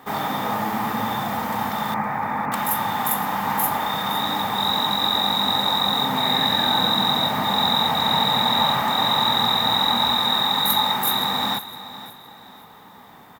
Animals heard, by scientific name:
Antaxius difformis